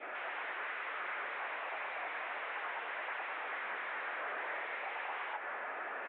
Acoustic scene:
restroom